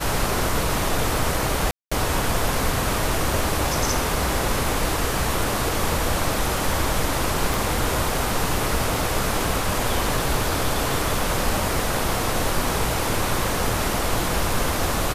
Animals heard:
Mountain Chickadee